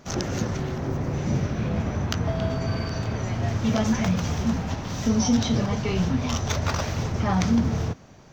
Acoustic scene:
bus